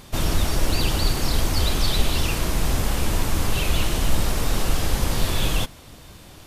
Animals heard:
Blue Jay, Indigo Bunting, Red-eyed Vireo